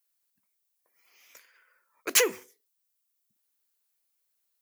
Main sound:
sneeze